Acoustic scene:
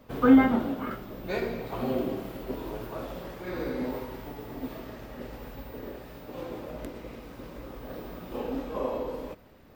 elevator